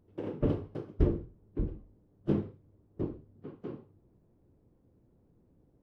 The sound of someone walking on a slightly creaky floor, one floor up.
Recorded on a Zoom iQ7, then mixed to mono.